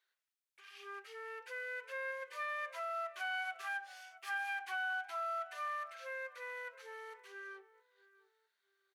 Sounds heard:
wind instrument and woodwind instrument, musical instrument, music